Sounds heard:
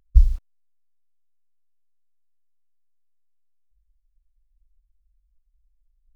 bass drum, drum, percussion, musical instrument, music